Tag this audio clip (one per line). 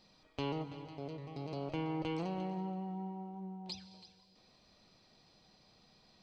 electric-guitar
musical-instruments